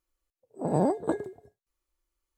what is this
Big Wine Bottle on Ceramic Floor, recorded with Rode iXY.